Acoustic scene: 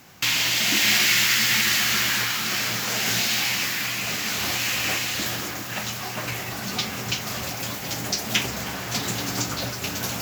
restroom